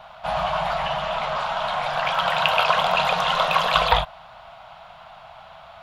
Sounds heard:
running water, toilet flushing